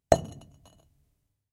stone falls / beaten on stone